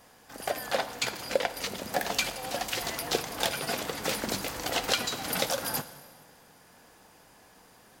Horse and Carriage
I recorded this sound at a wedding. The brides arrived in a white carriage pulled by two white horses. This was recorded directly by my Canon EOSR. So i figured I would contribute What I have. Thanks
carriage, field-recording, gallop, horse, trot